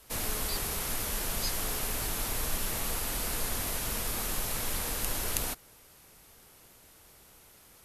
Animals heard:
Hawaii Amakihi